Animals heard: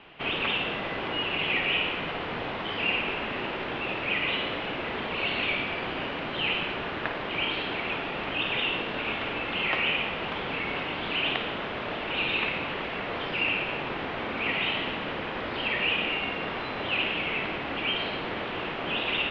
Hermit Thrush, Red-eyed Vireo